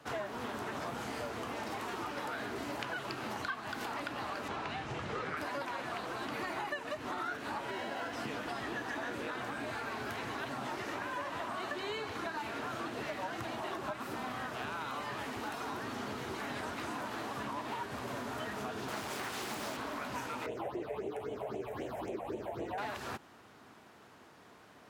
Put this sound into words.
outdoor community festival crowd ext medium meal time english and german voices and movement everywhere2 kitchen right
outdoor, festival, medium, community, crowd, ext